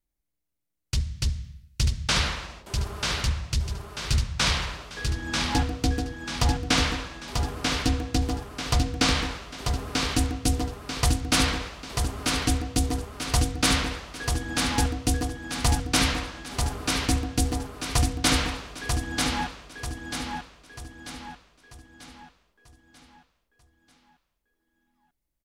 Breaks Beat 4811
A beat using a Breaks Kit/Sample at 117 BPM.
117, bass, beats, bpm, breaks, bumpin, cool, dub, egg, electronic, indian, kick, music, production, shaker, snare, snickerdoodle